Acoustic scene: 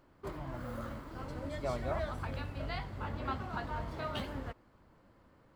park